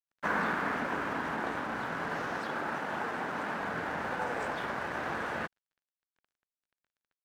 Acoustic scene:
street